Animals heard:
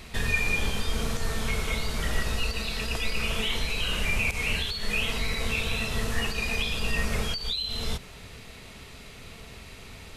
Apapane, Red-billed Leiothrix